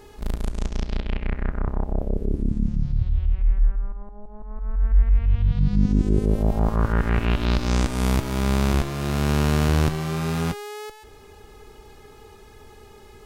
Flutter Down+Motor up 2PulseRISE
DSI prophet08 fx designs
sweeps, rises, prophet, house, fx